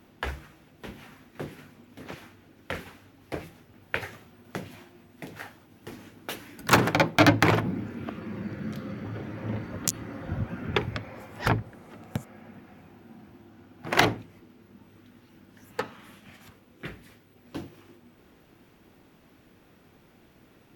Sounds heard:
footsteps, window open close